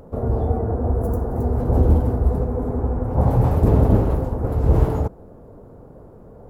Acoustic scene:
bus